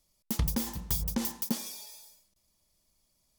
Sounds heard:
drum kit, percussion, musical instrument, music